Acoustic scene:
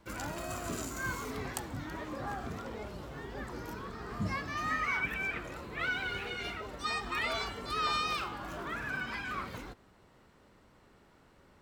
park